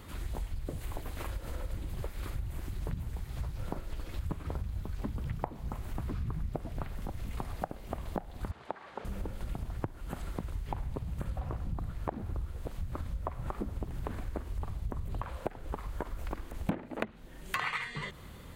Atmosphere on the "Horse Camp" in Hohenfelden near Erfurt (Horses, dogs and German conversation)
3d-recording, binaural, country, country-life, countryside, field-recording, horse-camp, horses, village